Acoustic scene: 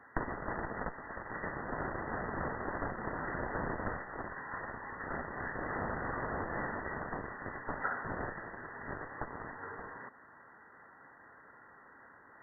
restroom